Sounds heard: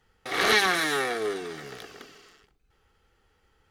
domestic sounds and home sounds